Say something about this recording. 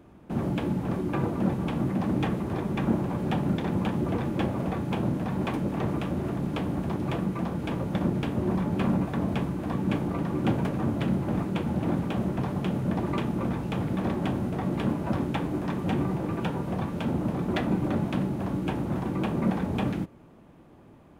Water milll - millstone and gears
These sounds come from a water mill in Golspie, Scotland. It's been built in 1863 and is still in use!
Here you can hear the millstone grinding in the middle floor of the mill.
historic, machinery, mechanical, water-mill